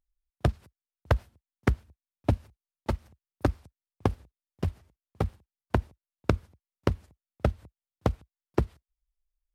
Beating Pillow Backed by Wooden Panel with Closed Fist
Recording of me beating a pillow backed by a wooden panel with a closed fist, as though someone is beating their chest.
Mid frequency fabric rustle, low-mid frequency and bass thuds.
Recorded with an Aston Origin condenser microphone.
Corrective Eq performed.
thudding, beating, panelling, panel